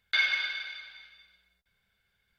Metal hit
This is sound of something impacting metallic subject. Can use in games and other stuff. Made it in FL studios.